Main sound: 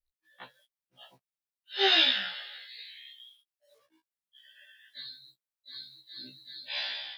sigh